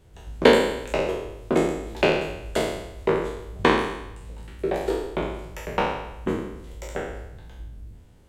Footsteps on Wood Floor